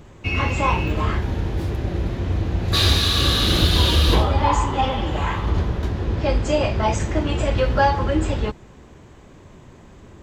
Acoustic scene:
subway